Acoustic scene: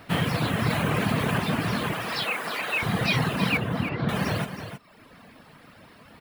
park